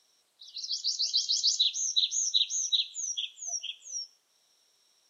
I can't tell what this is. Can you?
A stereo field recording of a Willow Warbler quite close (Phylloscopus trochilus) and a Wood Warbler (Phylloscopus sibilatrix) further away. Rode NT4 in Rode Blimp > FEL battery pre-amp > Zoom H2 line in.